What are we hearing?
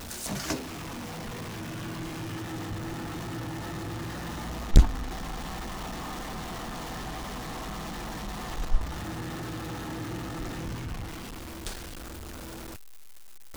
recording of putting a mic in the freezer for few seconds and taking it out